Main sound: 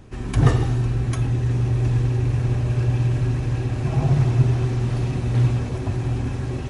washing machine